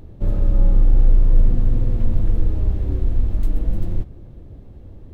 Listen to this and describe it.
unknown machine
machine, motor, unknown